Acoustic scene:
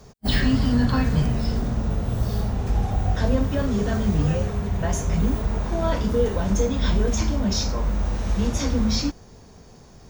bus